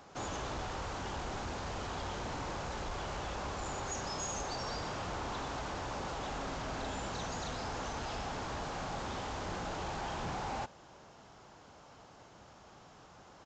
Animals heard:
Brown Creeper, Red-eyed Vireo